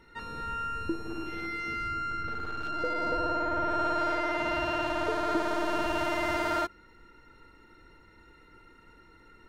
Cloudlab 200t V1.2 (Buchla Software Emulation) » 0009 Mix-16
Cloudlab-200t-V1.2 for Reaktor-6 is a software emulation of the Buchla-200-and-200e-modular-system.